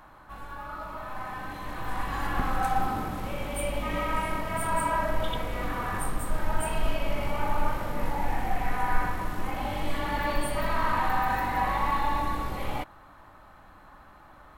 Yangoon street at night
Recording on the street at night in Yangoon, with insect sounds, cars and megaphone chants
Night, Street, Yangoon